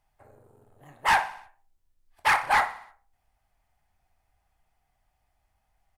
Dog Shih Tzu Bark x4
Shih Tzu dog, barking
Shih-Tzu, Animal, Bark, Barking, Dog